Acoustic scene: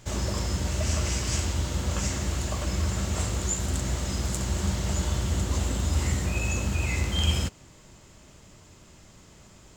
park